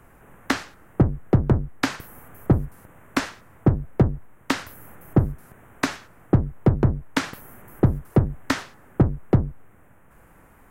Hip hop drum loop made using Reaper DAW and Cerebrum Vsti.